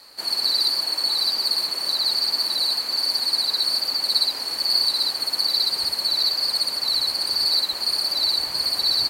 Recording of summer evening's crickets